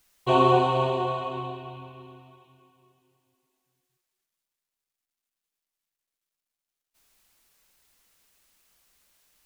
These sounds are made with vst instruments by Hörspiel-Werkstatt Bad Hersfeld